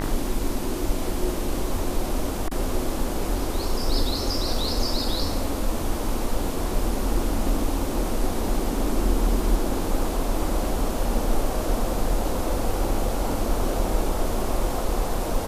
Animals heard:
Common Yellowthroat